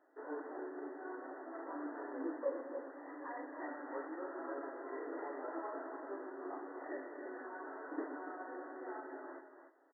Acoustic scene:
cafe